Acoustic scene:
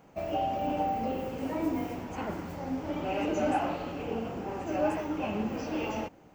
subway station